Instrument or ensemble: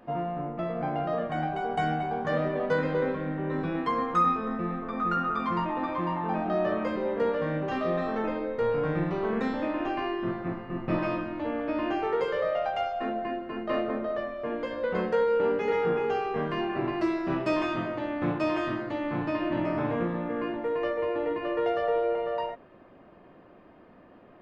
solo piano